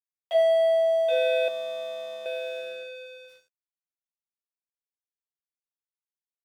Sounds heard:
doorbell, door, domestic sounds and home sounds, alarm